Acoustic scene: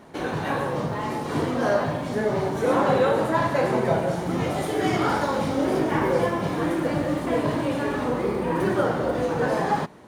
crowded indoor